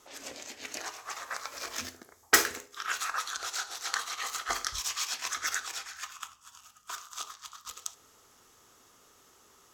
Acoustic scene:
restroom